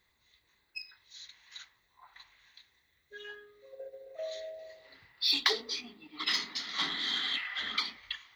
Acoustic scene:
elevator